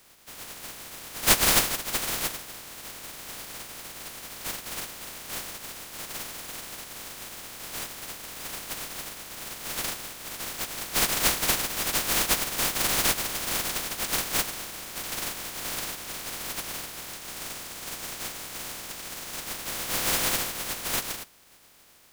04 ambient castell
ambient, field-recording, ambiance, wood, mountain